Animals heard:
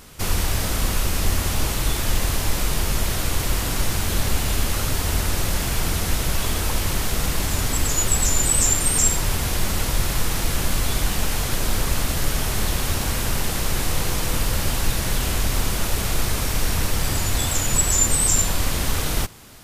Blackburnian Warbler